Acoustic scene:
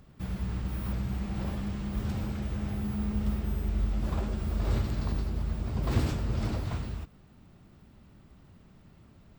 bus